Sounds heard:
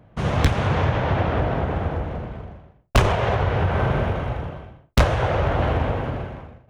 gunshot and gunfire, explosion